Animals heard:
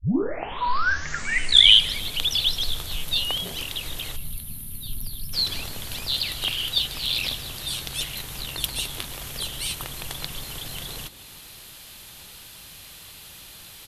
Eurasian Skylark, Hawaii Amakihi